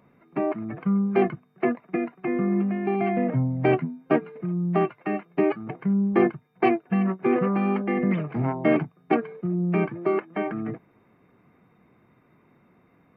Latin Soul Acid Guitar - 96bpm
96bpm, ambient, cool, fender, funky, groovy, guitar, improvised, latin, lofi, loop, oldtape, quantized, rhythmic, salsa, soul, vintage